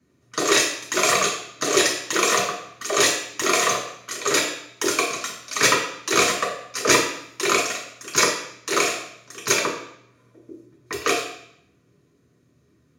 Mysound-IDES-FR-plastic bottle1
Deep breathing in and out
plastic, IDES, school, paris